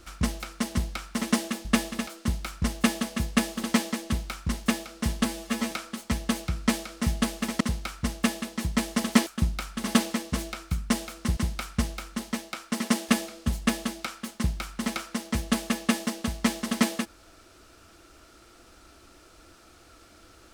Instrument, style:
drum kit, latin